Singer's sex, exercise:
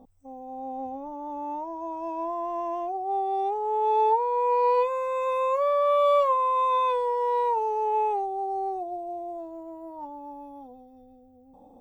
male, scales